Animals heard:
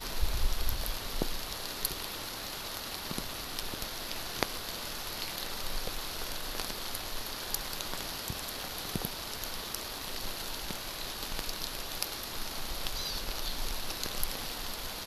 Eurasian Skylark, Hawaii Amakihi